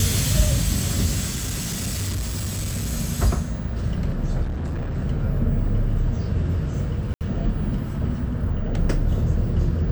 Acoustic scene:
bus